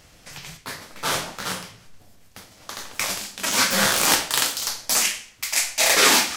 Scotch Tape
Zoom H2 recording of packaging a back pack into cellophane bags.